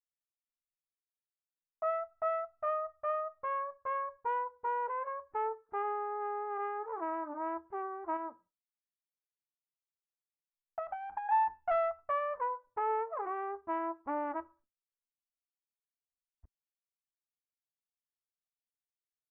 Jazzy trumpet lick over chords E and B, just me mucking around using a B-1 condenser at home. No effects have been added after recording.
i can i do play samples in 'to order' and take great pleasure in hearing what other people do with these samples...
lick, jazzy, trumpet